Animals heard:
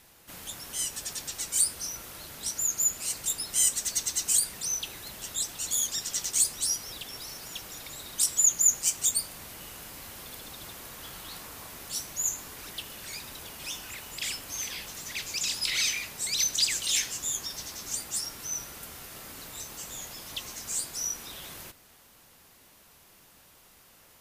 African Gray Flycatcher, White-browed Sparrow-Weaver